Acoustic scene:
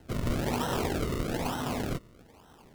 residential area